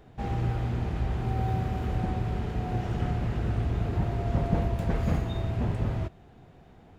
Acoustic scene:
subway